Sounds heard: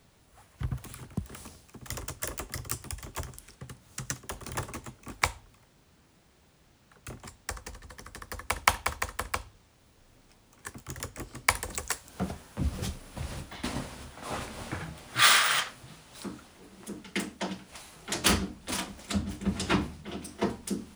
keyboard typing, window open close